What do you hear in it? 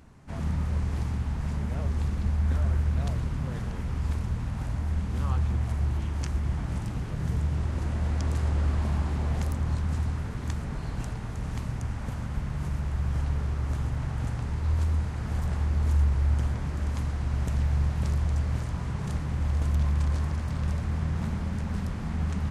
baby birth walkingin2hospital
Sounds from the hospital during the birth of a baby, I will return to update descriptions
field-recording, hospital